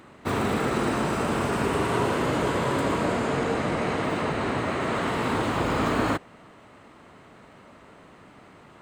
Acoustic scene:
street